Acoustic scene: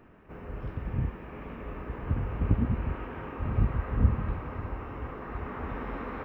street